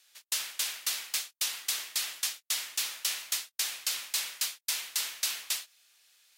Relatively low open/close hi-hats.
110bpm, drumloop, hihat